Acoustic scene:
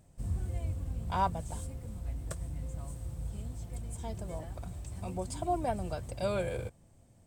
car